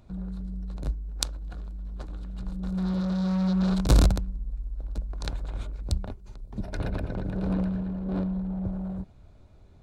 pickups can produce really ugly noises and hums... (but only if you mess it up in a nice way :-)